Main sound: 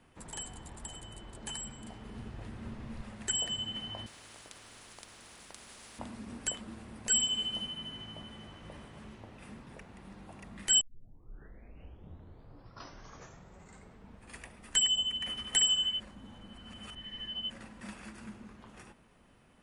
bicycle